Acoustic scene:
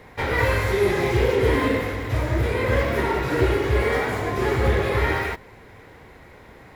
crowded indoor